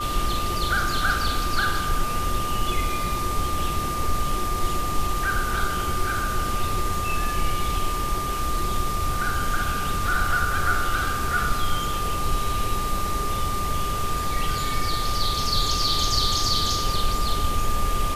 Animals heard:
American Crow, Ovenbird, Red-eyed Vireo, Wood Thrush